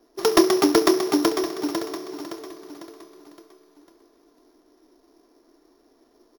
Pringle Lick - delay
hitting a Pringles Can + FX
lick, metallic, delay, melodic